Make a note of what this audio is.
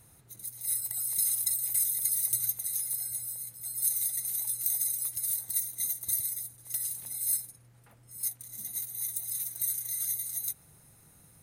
Lots of lovely gold bracelets and shaken up down on someone's wrists.